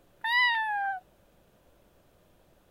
The sound of a cat meowing